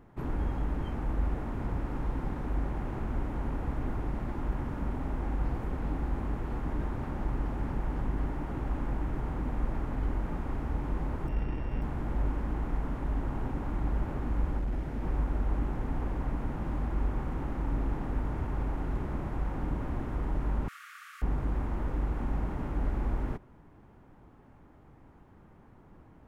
AUH Inflight ambience HPOFF
Etihad Airways - BOEING 777-300ER Business Class Cabin - In-flight ambience 2 minutes duration during a quiet time.
Stereo recording. Edirol R09HR with Sound Professionals Binaural mics positioned on blanket over lap.